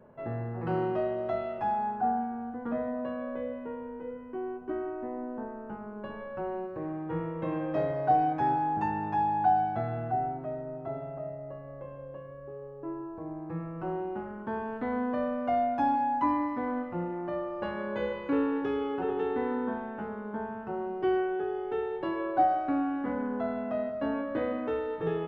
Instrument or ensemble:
solo piano